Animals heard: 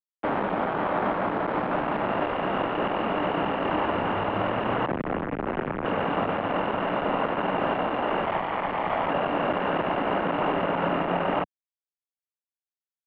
Cedar Waxwing